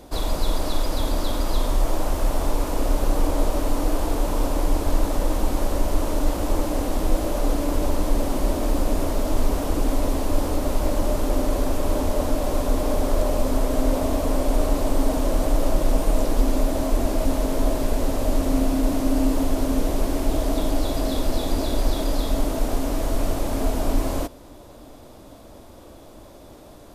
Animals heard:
Ovenbird